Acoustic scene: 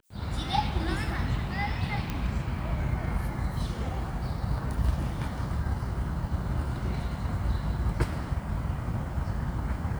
park